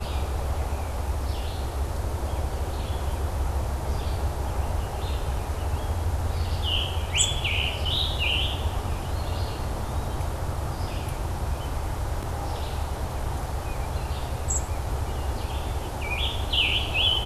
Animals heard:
Red-eyed Vireo, Scarlet Tanager, unidentified bird